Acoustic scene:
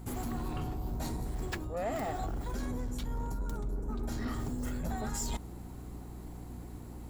car